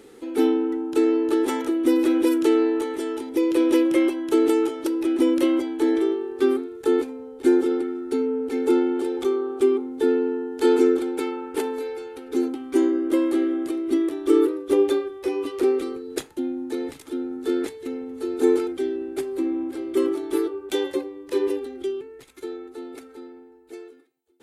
Ukulele short chorded melody
A simple background chord progression on the Uke.
chords, acoustic, jam, short, background, ukulele, ukelele, button, ambient, strings, sound, music, melody